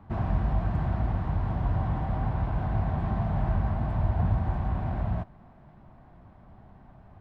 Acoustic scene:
car